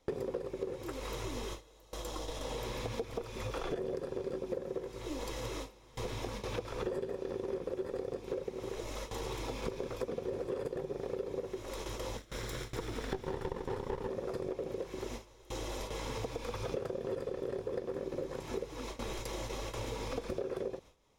coffee machine ending
Sound of a coffee machine
Kaffeemaschine